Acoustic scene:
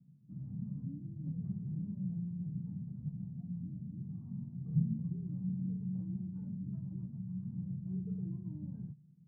restaurant